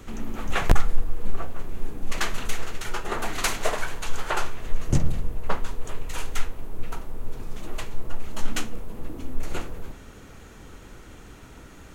Chris' window noise
The sound of the wind howling against the window pane in my friends apartment. Plastic blinds can be heard striking a window pane on the other side of the room.
sound-effect, atmosphere